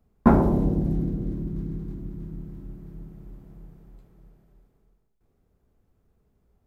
Lift Percussion 4
Metallic lift in Madrid. Rough samples
The specific character of the sound is described in the title itself.
knock, lift, metallic, percussion, rough-sample, sound-design, wooden